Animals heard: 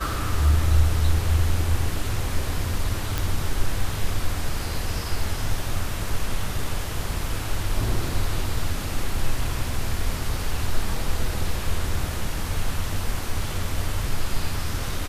American Crow, Black-throated Blue Warbler, Black-throated Green Warbler, Ovenbird